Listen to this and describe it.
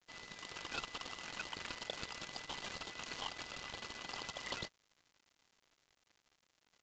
Stowe Brook 1
A brook in a forest in Stowe, Vermont, recorded in mid October with a Marantz PMD661 using an Audio-Technica BP4025 stereo microphone.
field-recording, brook, Vermont